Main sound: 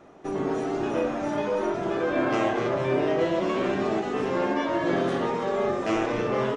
trumpet